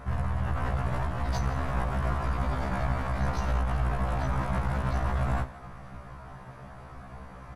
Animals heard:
Red-winged Blackbird